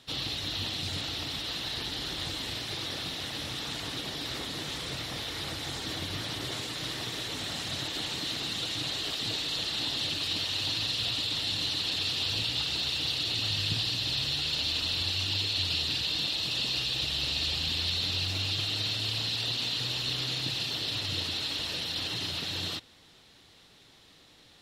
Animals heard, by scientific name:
Henicopsaltria eydouxii